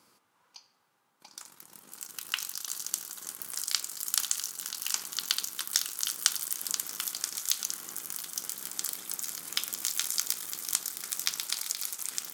Catacombs toilet recorded on DAT (Tascam DAP-1) with a Sennheiser ME66 by G de Courtivron.